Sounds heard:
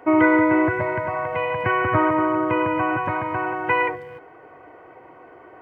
electric guitar, guitar, plucked string instrument, musical instrument, music